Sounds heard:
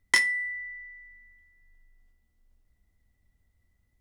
glockenspiel, mallet percussion, percussion, musical instrument, music